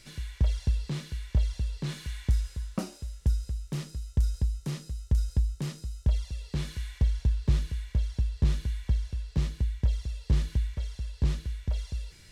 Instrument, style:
drum kit, rock